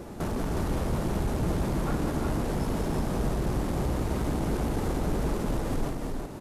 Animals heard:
Canada Goose